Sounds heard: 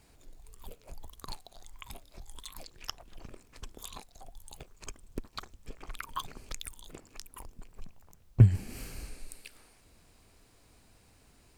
chewing and mastication